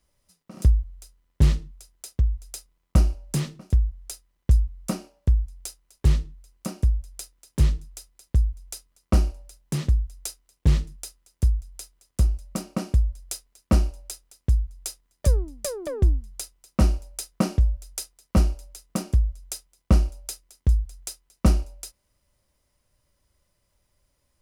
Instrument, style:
drum kit, reggae